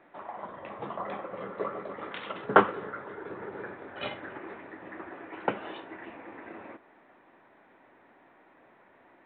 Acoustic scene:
kitchen